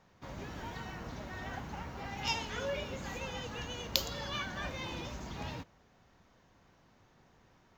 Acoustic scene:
park